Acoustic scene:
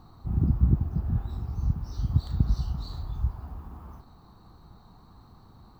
residential area